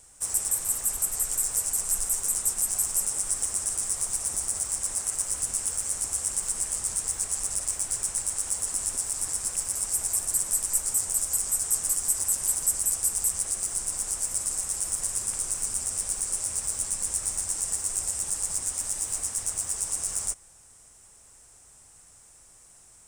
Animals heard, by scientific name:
Atrapsalta collina